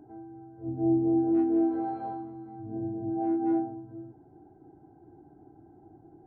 born free
Undulating Synth pad processed through Metasynth.
ElectronicAmbientDrone, Synth, Pad